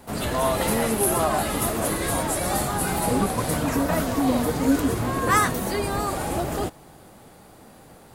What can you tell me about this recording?
0163 Shopping street 2 Myeong-dong
People in a shopping street. Walking and talking.
20120212
field-recording, korean, seoul, steps, korea, voice